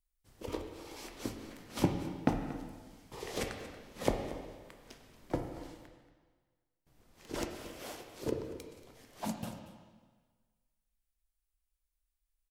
paving 15d darkshoes onoff
Putting dark shoes on/off on pavement. Recorded with a ZOOM H2 in a basement of a house: a wooden container filled with earth onto which three larger paving slabs were placed. Normalized with Audacity.
footsteps, step, footstep, steps